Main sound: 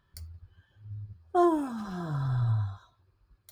sigh